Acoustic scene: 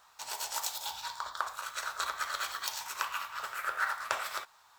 restroom